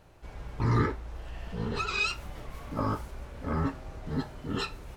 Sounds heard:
livestock and farm animals and working animals, animal